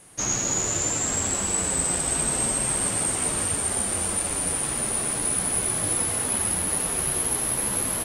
Space-time tranfer 3 - tranfering into air, falling sound. done with clavia nordlead 2 and recorded originally with fostex vf16 multitrack recorder
falling, imaginary, scifi, space-time-tranfer, synthetic